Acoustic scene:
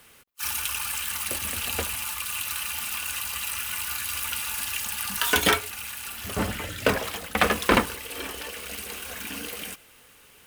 kitchen